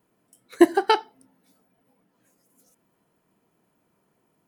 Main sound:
laughter